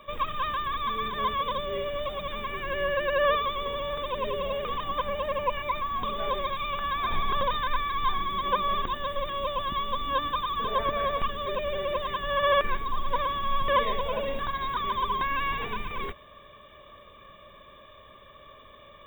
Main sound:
mosquito